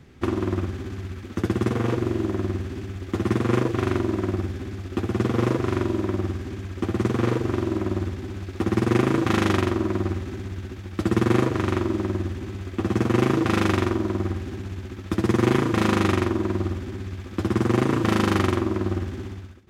Moottoripyörä, vanha, lämmittely, kaasutus / An old motorbike, warm-up, revving, Norton, a four-stroke racer
Moottoripyörä Norton, lämmitystä paikalla, kevyttä kaasuttelua, 4-tahtinen kilpamoottoripyörä.
Paikka/Place: Suomi / Finland / Vantaa
Aika/Date: 1976
Field-Recording, Finland, Finnish-Broadcasting-Company, Moottoriurheilu, Motorbikes, Motorcycling, Motorsports, Soundfx, Suomi, Tehosteet, Yle, Yleisradio